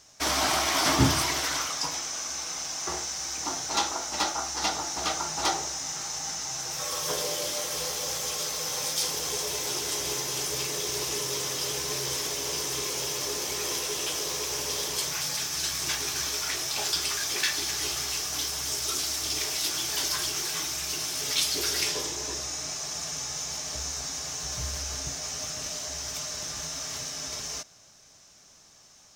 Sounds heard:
toilet flushing